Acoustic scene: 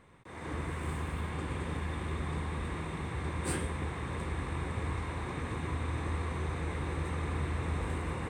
subway